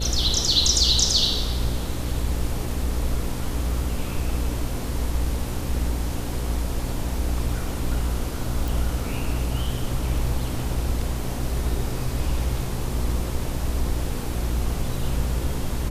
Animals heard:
American Crow, Ovenbird, Red-eyed Vireo, Scarlet Tanager